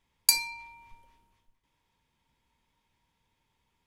tapping a glass in the kitchen
tap, kitchen, bell, tapping, glass